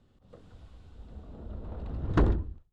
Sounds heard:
subway and metro and underground, rail transport, vehicle